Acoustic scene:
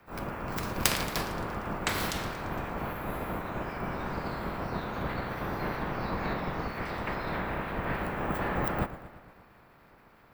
elevator